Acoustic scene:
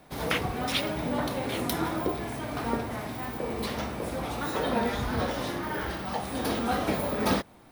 cafe